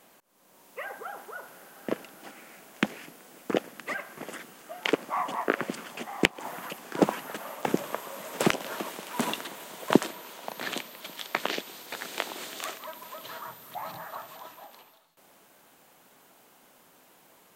20160327 01.steps.night.BP4025
Noise of steps approaching on dirt road, with dogs barking in background. Recorded at Bernabe country house (Cordoba, S Spain) using Audiotechnica BP4025 inside blimp, Shure FP24 preamp, PCM-M10 recorder.
dirt-road, field-recording, night, steps